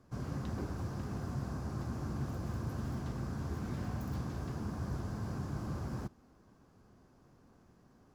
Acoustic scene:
subway